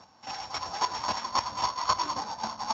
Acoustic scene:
restroom